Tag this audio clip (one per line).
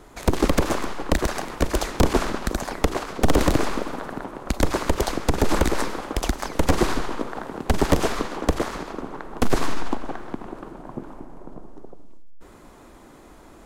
explosion
field-recording